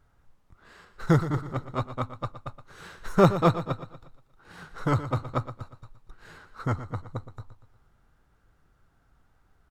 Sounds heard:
laughter, human voice